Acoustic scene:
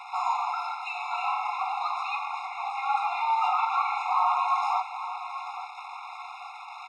crowded indoor